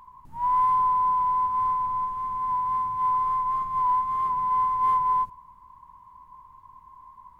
Whistle 2 Low
Low pitch whistle
pitch, whistle